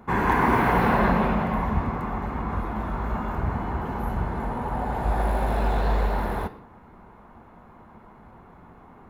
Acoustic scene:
street